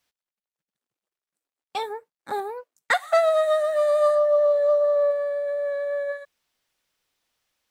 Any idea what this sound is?
Grito pupi
scream, impact, gilr